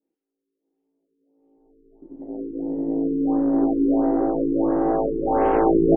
Starting with some real sounds (namely electric guitar), some odd choices of processing, and ultimately some reverse blending, I was aiming for just something to throw out there for a Dare (Continuum-5). But it might be useful for something, for someone, somewhere, sometime.